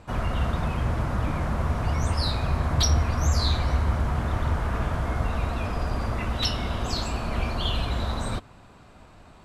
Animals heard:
Gray Catbird, Red-winged Blackbird